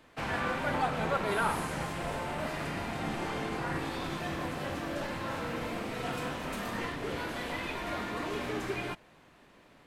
Tokyo - arcade center floor 2 CsG
japan, sega, tokyo, ambience, arcade